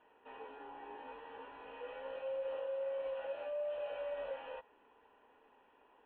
Some years back I was on vacancy in Crete. Wone of those days it began to blow hard and the wind c ontinued to accelerate until at midnight full storm. We couldn't sleep because a ventilation tube in the building generated a annoying kindawhistling.I recorded the sound with my Little Nikon Coolpix. I had to process the sound a Little.